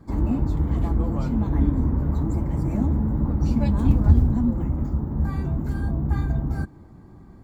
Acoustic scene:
car